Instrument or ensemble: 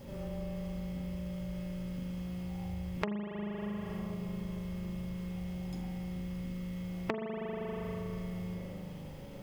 electric guitar